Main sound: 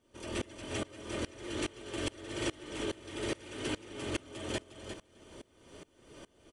motorcycle